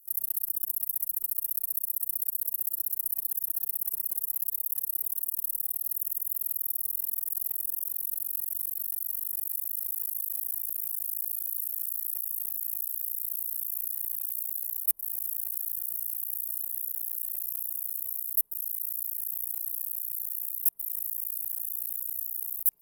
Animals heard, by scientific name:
Polysarcus denticauda